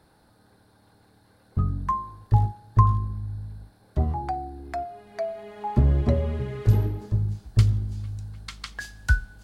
Calm background Music
Background music for a calm section in a game or movie